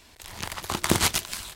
Some gruesome squelches, heavy impacts and random bits of foley that have been lying around.
blood, foley, splat, squelch, death, mayhem, gore